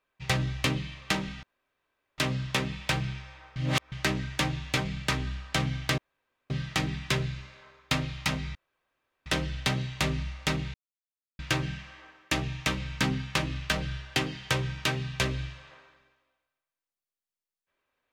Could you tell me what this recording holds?
Deep House in Serum.
Dance, EDM, Electro, House, Techno